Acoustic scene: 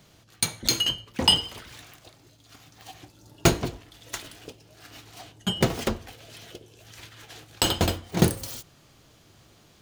kitchen